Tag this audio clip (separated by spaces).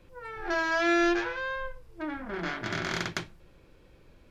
creak creaking door Door-creaking hinge noise